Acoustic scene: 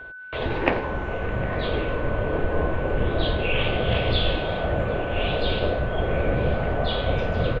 park